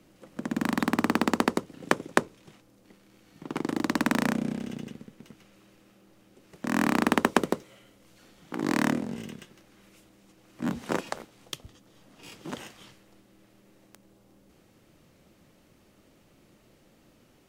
A creaky bed.
bed, creak, door, wood